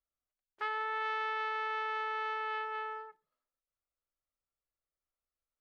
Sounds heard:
trumpet, brass instrument, musical instrument, music